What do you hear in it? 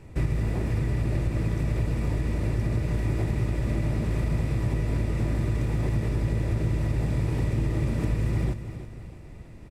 dishwasher under
tascam recording of dishwasher from space under the dishwasher
kitchen-appliances, kitchen